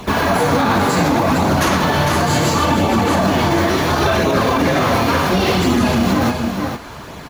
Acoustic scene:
crowded indoor